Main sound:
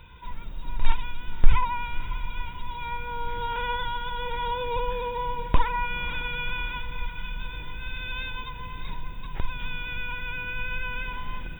mosquito